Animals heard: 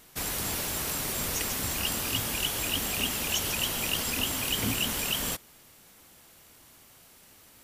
Yellow-breasted Apalis